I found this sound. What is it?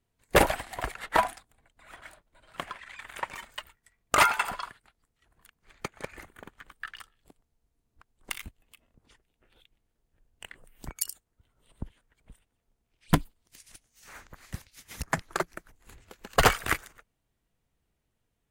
Breaking large ice
Here's a really cool sample I must thank the bad weather here on the east coast for :) I managed to get a really cool recording of a large piece of ice cracking when I stomped on it. It really turned out nice and I only had to do minimal noise-reduction in post-pro. There are some really meaty cracks and snaps starting around the first 1/4 of the file. Cheers!